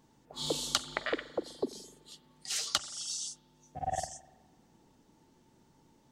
CR - Atmospheric percussion
Good day.
Recorded with webcam - some sounds then sequence, change speed, reverb.
Support project using
ambient, atmosphere, background-sound